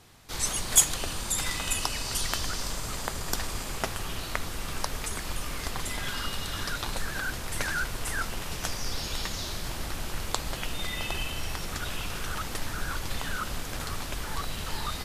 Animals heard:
Black-throated Blue Warbler, Chestnut-sided Warbler, Unknown, Unknown Mammal, Wood Thrush